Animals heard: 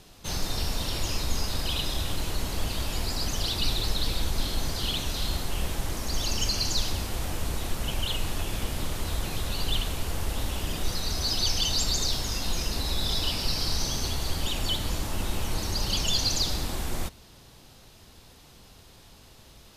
Black-throated Blue Warbler, Chestnut-sided Warbler, Indigo Bunting, Ovenbird, Red-eyed Vireo